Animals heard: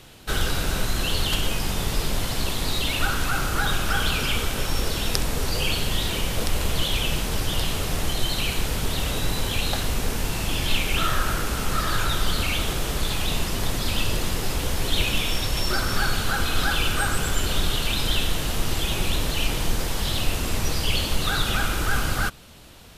American Crow, Black-throated Green Warbler, Cedar Waxwing, Eastern Wood pewee, Red-eyed Vireo